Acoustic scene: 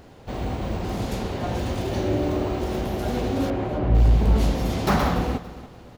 cafe